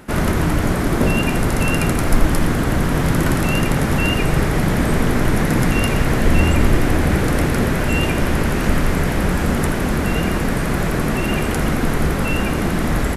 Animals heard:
Tufted Titmouse